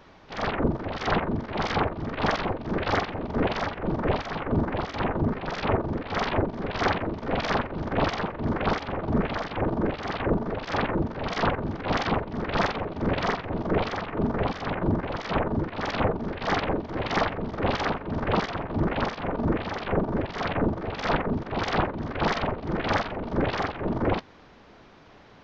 SYnth NoisesAU
Artificially produced clips to be used for whatever you wish. Mix them, chop them, slice 'em and dice 'em!
Artificial, strange, Ambiance, Noise, Synthetic, Machinery, machine, Alien